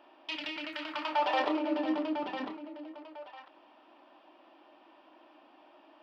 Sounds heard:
guitar, plucked string instrument, musical instrument, music